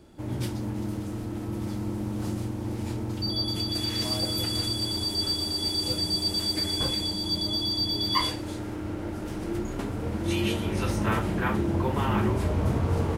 Shaking bus no. 49
A very shaky bus and quite scary ride back home. The sound contains a super-hard shaking internal fittings of the bus, as well as people's chatter, bus stops announcing, door opening-closing etc.
Recorded in hand, no further editing.
noise, transportation, shaking, industrial, engine, ambient, city, trembling, scary, brno, whooshing, bus, interior, vehicle, traffic, ambience, travelin, field-recording